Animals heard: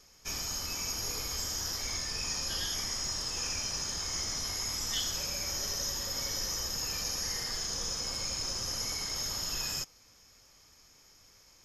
Amazonian Motmot, Hauxwell's Thrush